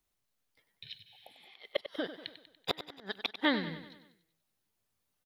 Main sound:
throat clearing